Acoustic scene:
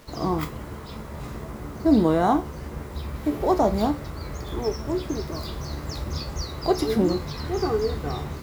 park